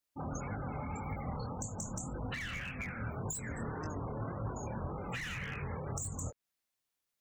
Red-billed Chough (Pyrrhocorax pyrrhocorax) calling, other birds (Great Tit), bleating goats and buzzing insects in background. Sennheiser MKH60 + MKH30 into Shure FP24 preamp, Olympus LS10 recorder. Recorded at the Sierra de Grazalema, Cadiz (S Spain) near a place known as 'Salto del Cabrero'
mountain, ambiance, bleating, goat, nature, field-recording, chough, insects